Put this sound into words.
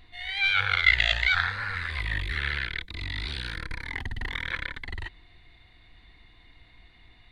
scree.flop.09
idiophone, friction, wood, instrument, daxophone